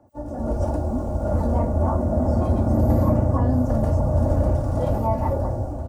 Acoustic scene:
bus